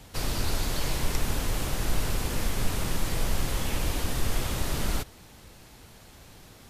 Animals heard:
Chestnut-sided Warbler